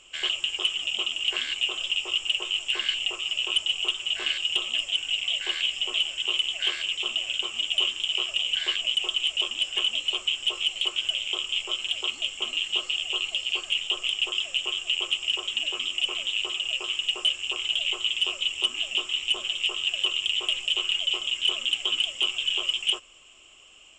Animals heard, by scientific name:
Boana bischoffi, Boana faber, Leptodactylus latrans, Physalaemus cuvieri, Scinax perereca